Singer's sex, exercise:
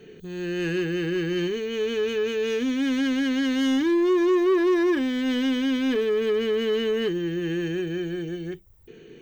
male, arpeggios